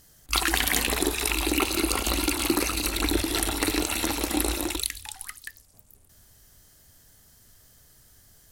Water pouring
Poring a cup of water in to a plastic bucket to make a sound of a tap running. recorded with a Zoom H4n